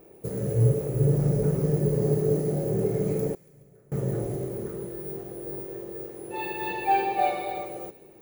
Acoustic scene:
elevator